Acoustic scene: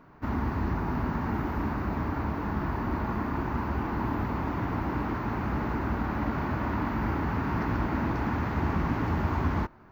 street